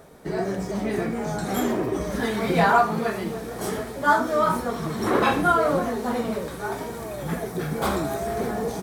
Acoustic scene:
cafe